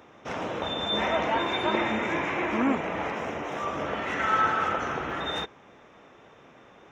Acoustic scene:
subway station